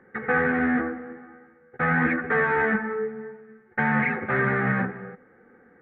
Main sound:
guitar